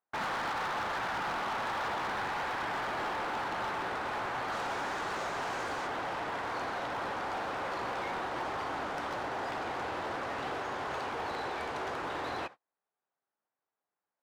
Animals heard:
unidentified bird